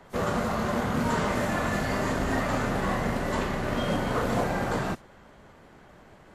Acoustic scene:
cafe